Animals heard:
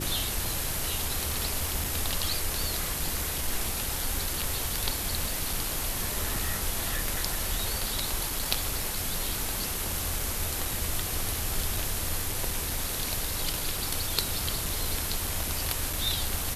Erckel's Francolin, Eurasian Skylark, Hawaii Amakihi